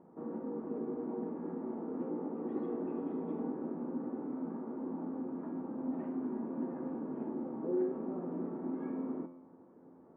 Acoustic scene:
park